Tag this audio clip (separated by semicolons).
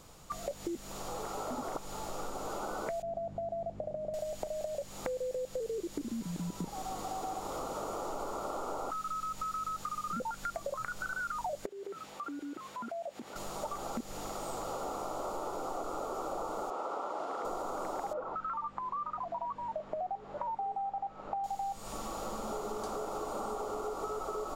morse; Twente; tunning; radio; dare-28